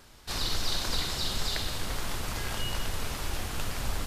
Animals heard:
Ovenbird, Wood Thrush